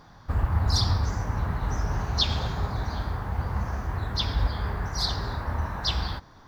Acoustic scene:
park